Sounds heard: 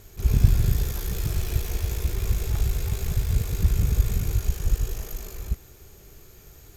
bicycle, vehicle